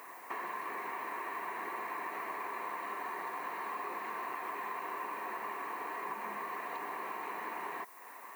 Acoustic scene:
car